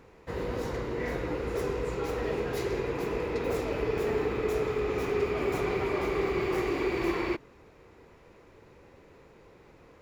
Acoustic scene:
subway station